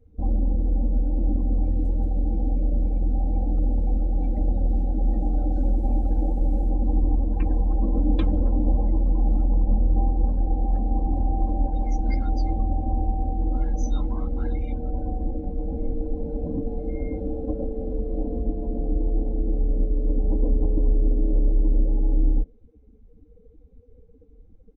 S-Bahn - Ring - Prenzlauer Allee
Ambience recorded in the S-Bahn "Ring" around the station Prenzlauer Allee, Berlin
Ring, field-recording, german, s-bahn, Berlin, suburban-train, Prenzlauer-Allee, ambience